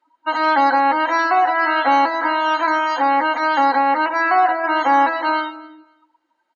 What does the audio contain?
Sarangi is a traditional instrument held upright and bowed across. Ambient/Sympathetic Stings to give a natural reverb.
From the Dhol Foundation Archive - Enjoy
Bow, Bowed, Indian, Sarangi, Skin, String, Tuned, Violin